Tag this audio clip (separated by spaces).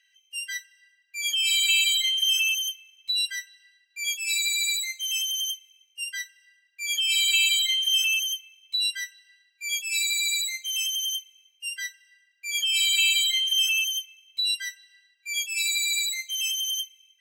birds cartoon-sfx electric electronic for-animation